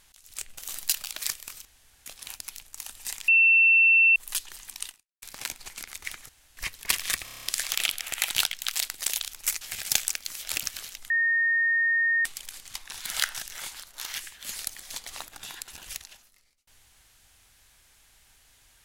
Rolling and twisting a big onion in my hand. The thin layered skin produces paper-like sounds. It has an abstract quality, like bustling of insects. It is perfect as a source for further processing and sculpting.